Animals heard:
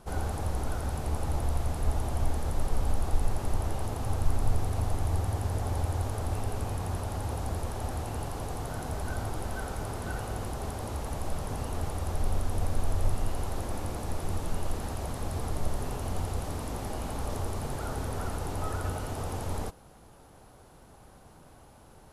American Crow